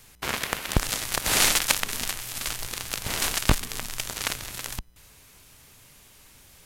Record noise recorded in cool edit with ION USB turntable.
noise, vinyl